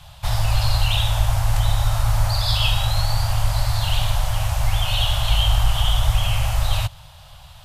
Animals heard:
Eastern Wood pewee, Red-eyed Vireo, Scarlet Tanager